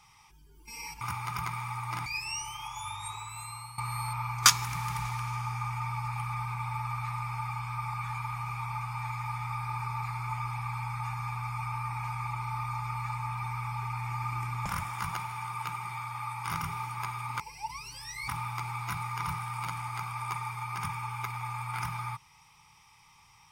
ExcelStor Ganymede - 7200rpm - FDB
An ExcelStor hard drive manufactured in 2004 close up; spin up, writing, spin down.This drive has 1 platter.
(ExcelStor J680)
disk, drive, excelstor, hard, hdd, machine, motor, rattle